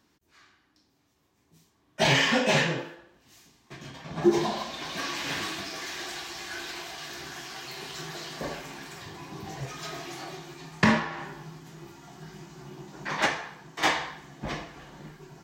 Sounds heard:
door open close, toilet flushing